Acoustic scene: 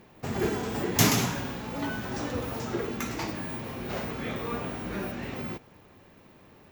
cafe